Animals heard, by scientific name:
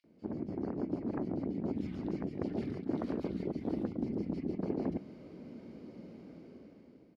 Cicada orni